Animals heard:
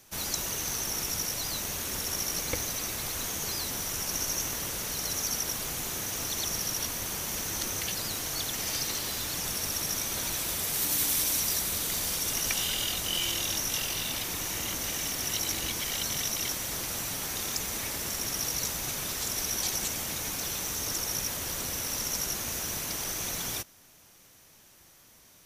African Jacana